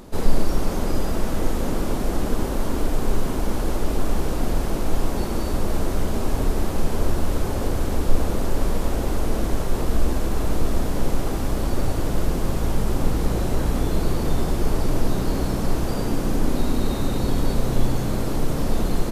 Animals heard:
Black-throated Green Warbler, Winter Wren